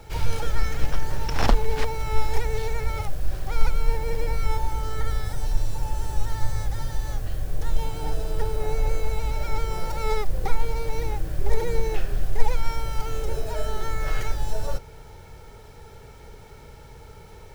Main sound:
mosquito